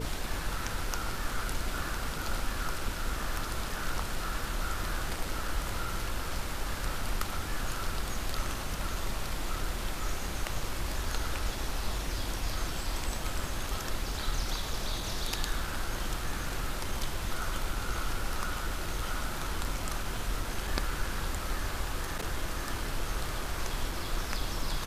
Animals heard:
American Crow, Ovenbird